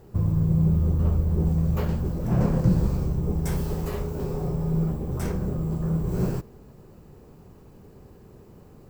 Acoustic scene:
elevator